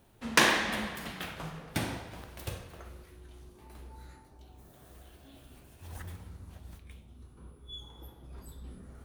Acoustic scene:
elevator